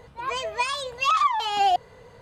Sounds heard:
speech, human voice